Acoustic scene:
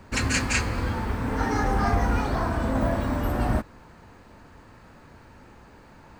park